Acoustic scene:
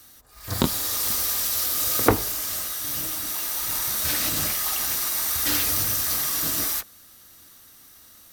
kitchen